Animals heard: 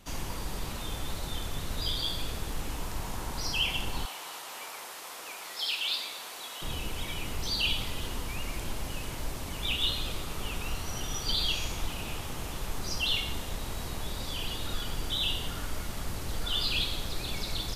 Black-throated Green Warbler, Ovenbird, Red-eyed Vireo, Rose-breasted Grosbeak, Veery, White-throated Sparrow